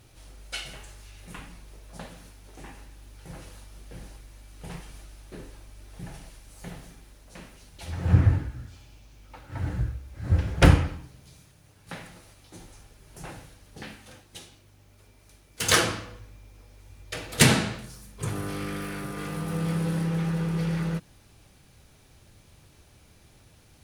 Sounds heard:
footsteps, microwave, wardrobe drawer open close